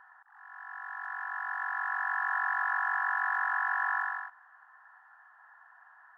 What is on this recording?
Security Scanning 01 Remastered
Security Scanning
Can for example be a robot patrolling or lasers that you have to avoid in order to not get detected and / or killed!
If you enjoyed the sound, please STAR, COMMENT, SPREAD THE WORD!🗣 It really helps!
More content Otw!